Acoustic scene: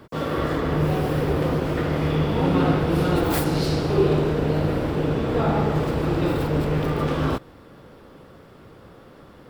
subway station